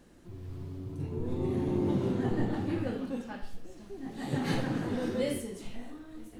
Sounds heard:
laughter, human voice